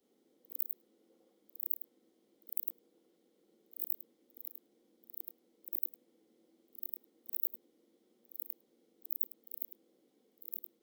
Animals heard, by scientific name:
Phaneroptera nana